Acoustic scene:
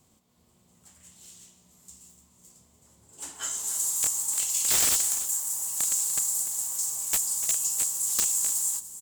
restroom